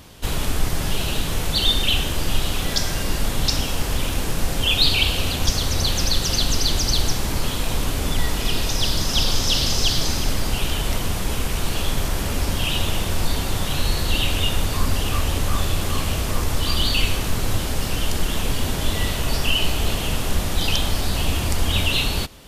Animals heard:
Common Raven, Eastern Wood pewee, Ovenbird, Red-eyed Vireo, Wood Thrush